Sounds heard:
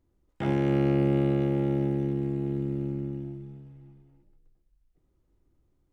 bowed string instrument, musical instrument, music